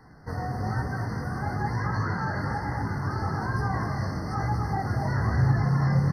Ambient street sounds followed by noisy women leaving a club.
girls, club, ambient